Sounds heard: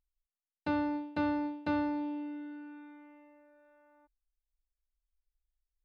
piano, keyboard (musical), musical instrument, music